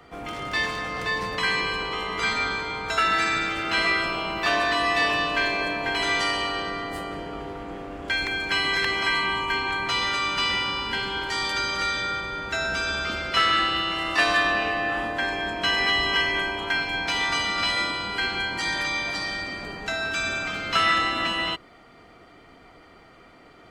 LS 34612 FR Carillon
Lunchtime ambience and close carillon.
I made this recording in a square of Nanterre city (suburb of Paris, France),at the beginning of lunchtime.
One can hear some office workers walking and talking, and in the background, sounds from the surrounding city. At 0’46’’, chimes from the bell-tower right in front of me start to ring. Nice to hear it, isn’t it ?
Recorded in September 2020 with an Olympus LS-3 (internal microphones, TRESMIC system on).
Fade in/out and high pass filter at 160Hz -6dB/oct applied in audacity.